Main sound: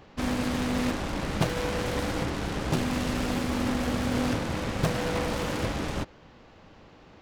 slide rail